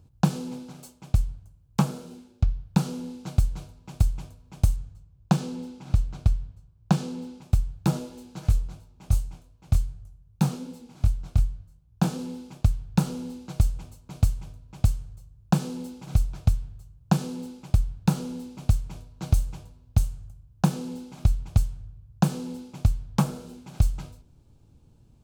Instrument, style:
drum kit, hiphop